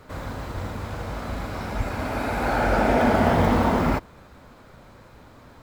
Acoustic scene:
street